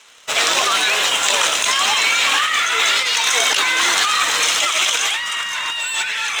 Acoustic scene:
park